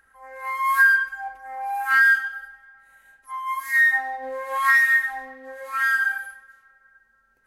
Flute Play C - 13
Recording of a Flute improvising with the note C
Acoustic, Flute, Instruments